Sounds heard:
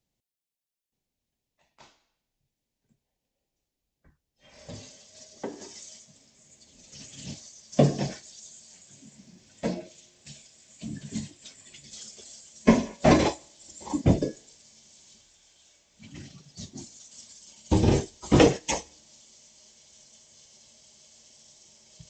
cutlery dishes, light switch, running water